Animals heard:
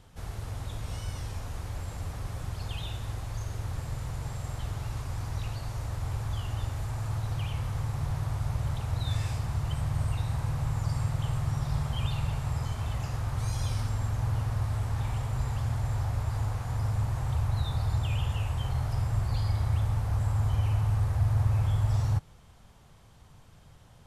Gray Catbird, Red-eyed Vireo